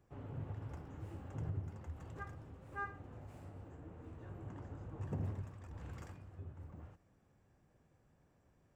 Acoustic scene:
bus